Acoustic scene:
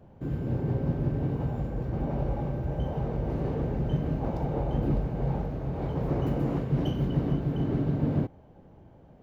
subway